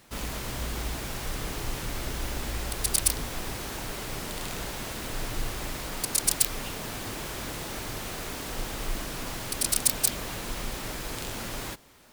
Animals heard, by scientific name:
Poecilimon paros